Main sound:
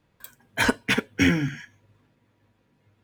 throat clearing